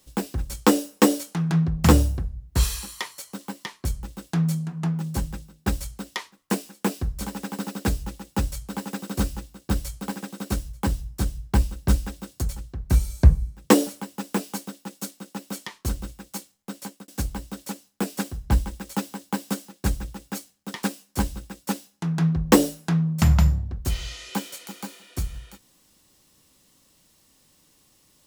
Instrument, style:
drum kit, rock